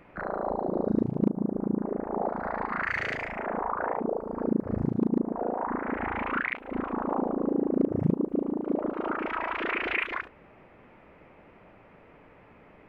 Buzzytron Remix 2End
A strange sound effect, using echo and stereo phasing effects.
echo, effect, psychedelic, swooping, weird